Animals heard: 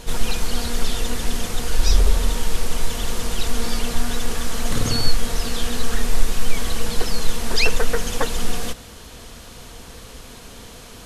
Chukar, Hawaii Amakihi, House Finch, Warbling White-eye